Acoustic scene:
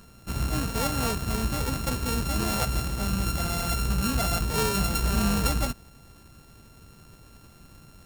park